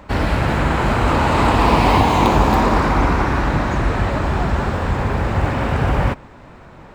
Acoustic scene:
street